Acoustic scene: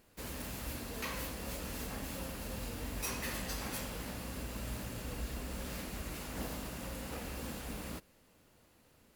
restaurant